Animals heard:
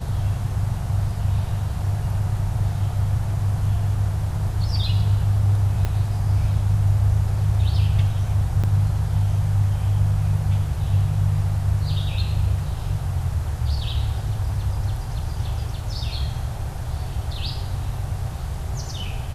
Red-eyed Vireo